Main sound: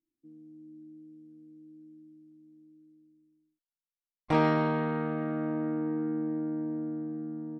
guitar